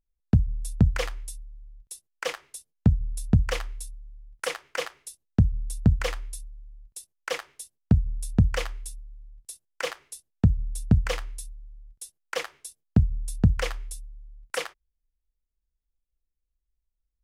Hip Hop Drum Loop 05
Great for Hip Hop music producers.